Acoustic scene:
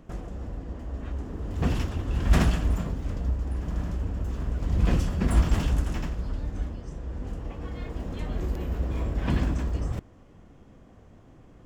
bus